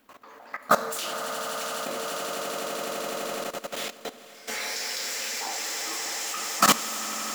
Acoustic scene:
restroom